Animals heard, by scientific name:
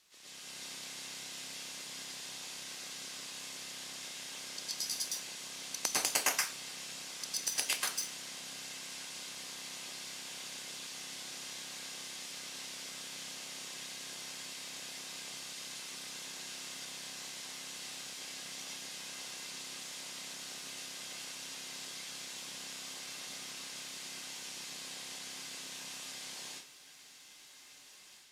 Metaplastes ornatus